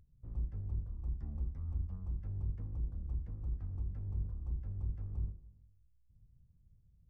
Bass seq P101
Bass-guitar processed sequence in C-key at 175-bpm
175-bpm, Bass, C-key, acid, bass-guitar, beat, guitar, key-C, loop, processed, sample, sequence